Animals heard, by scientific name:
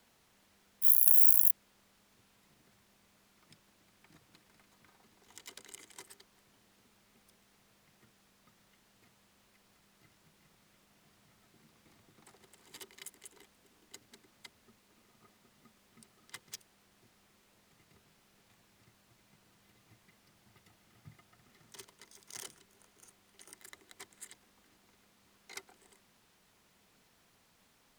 Metrioptera prenjica